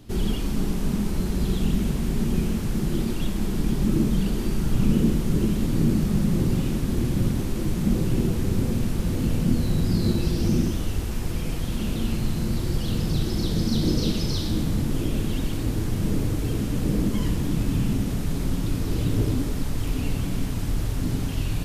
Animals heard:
Black-throated Blue Warbler, Black-throated Green Warbler, Ovenbird, Red-eyed Vireo